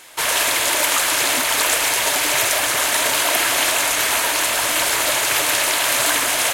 EXT small stream 3POV MS
Quad recording. Back MS from Zoom H2. 3 different perspectives of a small stream running. near dusk. 3 POVs are medium, close under wooden footbridge, closeup on water.
flowing, water, creek, stream, brook